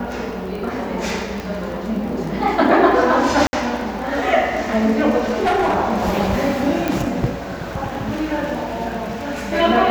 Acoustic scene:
cafe